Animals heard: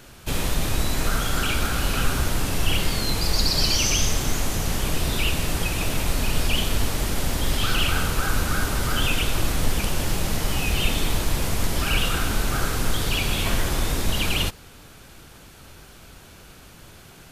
American Crow, Black-and-white Warbler, Black-throated Blue Warbler, Eastern Wood pewee, Red-eyed Vireo